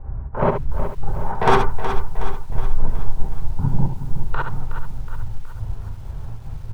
Content warning
Switching on the old gramophone.
Recorded in stereo on a Zoom H4 handheld recorder.
gramophone, mechanics, switch-on